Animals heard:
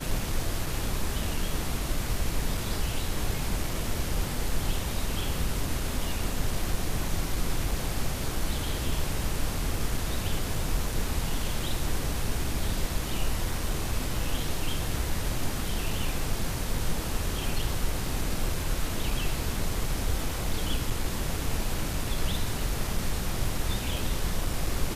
Red-eyed Vireo